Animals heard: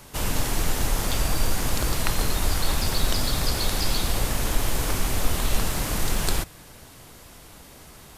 Black-throated Green Warbler, Ovenbird, Red-eyed Vireo